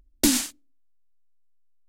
Dubstep Snare 1
A quick snae I made in fl studio with a layered high tom and white noise snare. Hope you can use it in your productions.
trance, drumnbass, bass, dubstep, punchy, fl-studio, hard, heavy, skrillex, high-pitched, music, drum, drumstep, snare